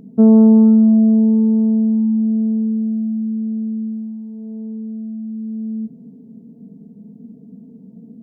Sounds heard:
bass guitar, guitar, plucked string instrument, musical instrument, music